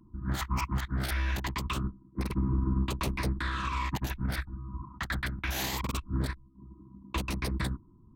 Another recording transformed in Audacity and played around with in Harmor. Sounds like a wild alien animal or a monster.